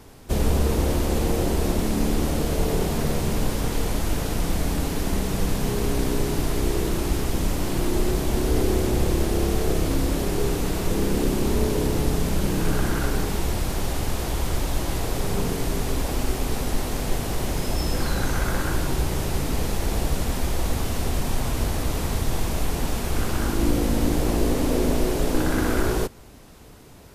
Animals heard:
Black-throated Green Warbler, Downy Woodpecker